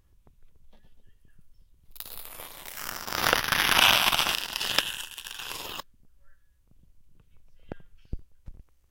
Recorded on a ZOOM Digital H4N recorder with a hand made crystal microphone attached. This is the sound of a piece of paper being ripped in half.
COM371, class